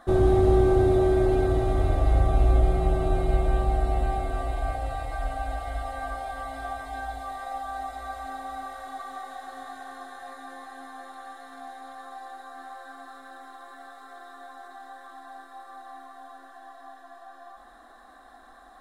HORROR SOUNDSCAPE 1
Thriller ambience made using Cubase Pro.
ambience, creepy, film, fx, horror, scary, spooky, suspense, theatre, thrill